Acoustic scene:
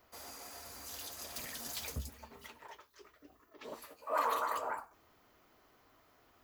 restroom